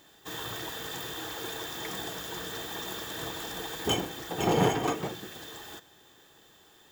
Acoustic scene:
kitchen